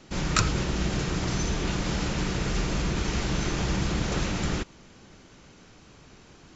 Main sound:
valve